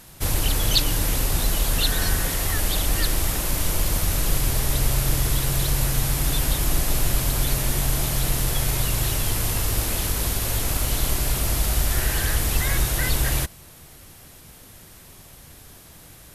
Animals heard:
Erckel's Francolin, House Finch